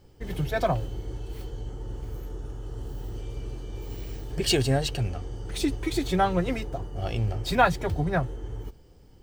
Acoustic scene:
car